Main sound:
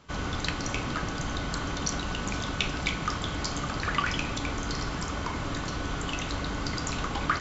pump